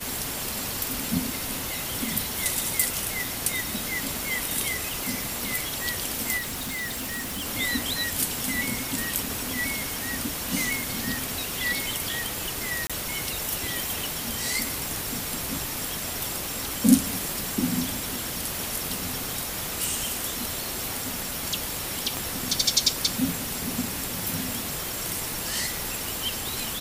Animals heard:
African Gray Hornbill, Beautiful Sunbird, Red-backed Scrub-Robin